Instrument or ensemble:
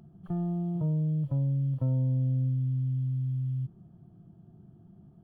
electric guitar